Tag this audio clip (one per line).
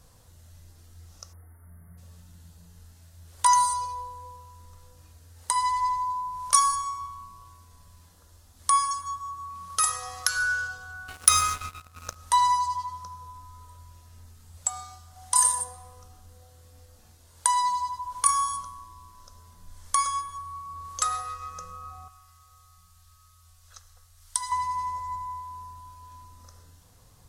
Music-box
Scary
Suspense
Loop
Creepy
Sound
Horror